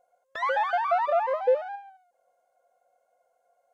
Life Lost Game Over
Electronic descending tones, could be used for a game over or lost a life for a game, or perhaps for a digital signal for another kind of event in a game?
bleep, die, electronic, game, life, lost, over